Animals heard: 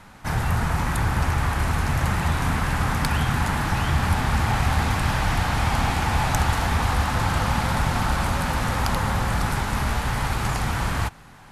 Eastern Towhee